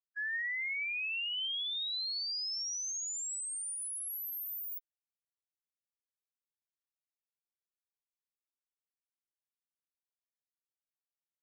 This is the original sound played out through the speakers in all the IR recordings in this pack, use this to deconvolve with the other recordings (they should be all synced up). This was made for the Waves IR-1 Plugin but it can be used with other programs.
Happy Deconvolving!
Impulse-Response, IR, IR-1, IR-Sweep